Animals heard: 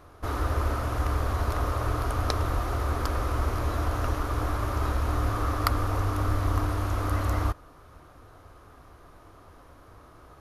White-breasted Nuthatch